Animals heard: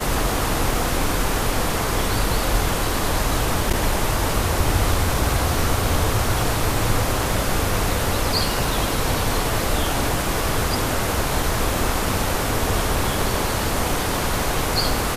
Dusky Flycatcher